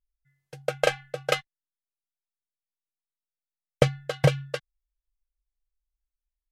darbuka loops pack